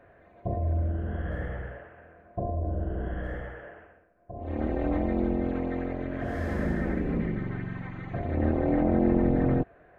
Right Behind The Wall c 3
Just a simple Drone inspired by DooM (PSX) soundtrack, Quake or anything similar.
2 Samples, 2 Synth used
No this is not me breathing, its a Monster thats right round the Corner in Front of you (behind you, if you arent cautios !)
Now you can decide to continue walking forward, or stay where you are.
doom, drone, quake